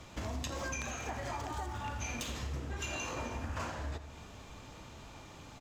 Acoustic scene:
crowded indoor